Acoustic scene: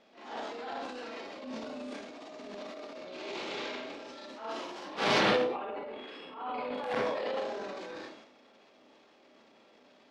crowded indoor